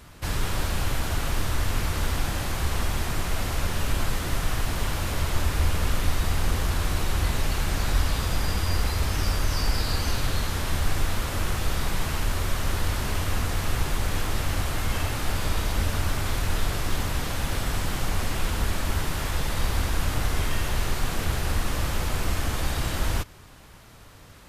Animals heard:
Black-throated Green Warbler, Hermit Thrush, Louisiana Waterthrush